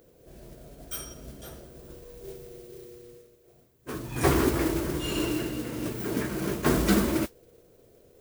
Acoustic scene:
elevator